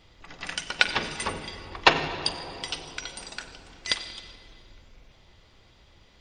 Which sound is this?
Clattering Keys 01 processed 02
shaking, rattle, metal, shake, rattling, motion, shaked, clattering